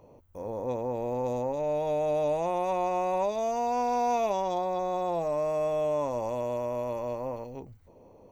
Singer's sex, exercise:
male, arpeggios